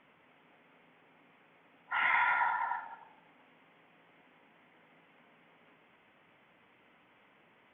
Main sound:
sigh